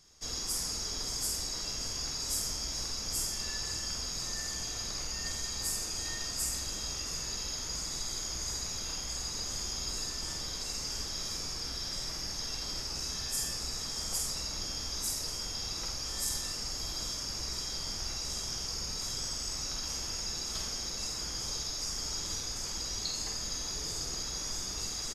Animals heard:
Little Tinamou